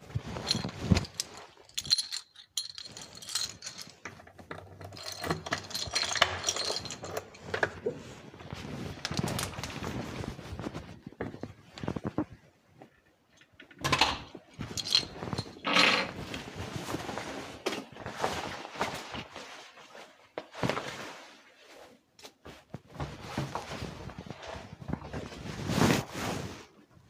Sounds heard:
door open close, footsteps, keychain